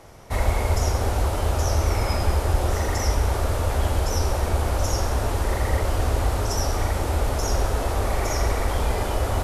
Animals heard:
Eastern Kingbird, Red-winged Blackbird, Wood Thrush